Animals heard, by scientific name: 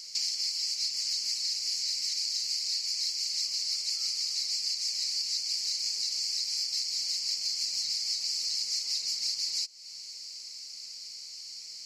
Cicada orni